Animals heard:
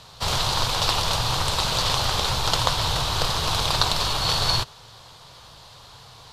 Black-throated Green Warbler